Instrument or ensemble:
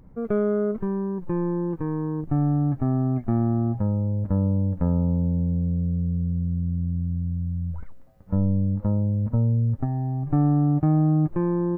electric guitar